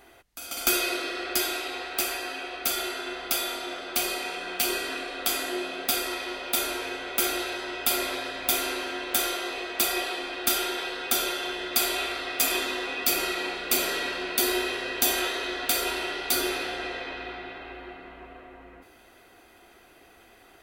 Zildjian K Custom Special Dry Ride 21" played with sticks. No drum beats.